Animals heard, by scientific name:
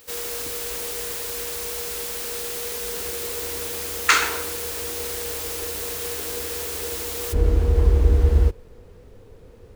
Dociostaurus jagoi